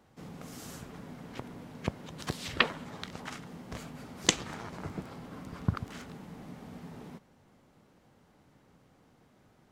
large book search
looking through a large book
book, page-turn, paper, search, shuffle